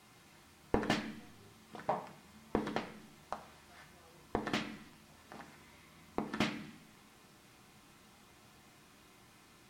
Footsteps, Shoes, Tile, Slow
Hard-soled shoes on a tile floor with a slow pace. Recorded using a Shure SM58 microphone.